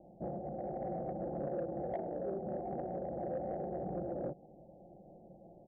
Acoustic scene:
residential area